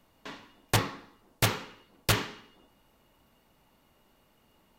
eduardo balon 2.5Seg 12
bounce, bouncing, ball